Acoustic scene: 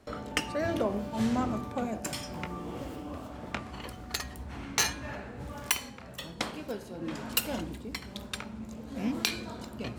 restaurant